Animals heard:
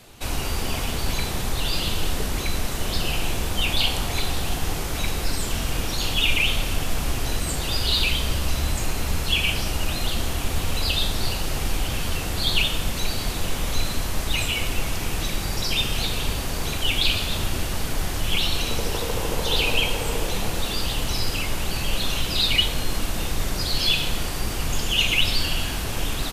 American Robin, Black-capped Chickadee, Black-throated Green Warbler, Eastern Wood pewee, Pileated Woodpecker, Red-eyed Vireo